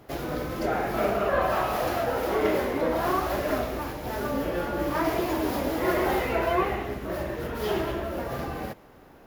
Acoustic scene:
crowded indoor